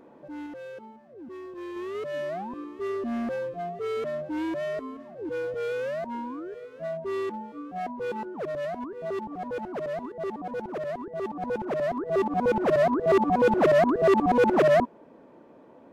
midian gates
i created this sample on my old keyboard.
peace, wierd, lcd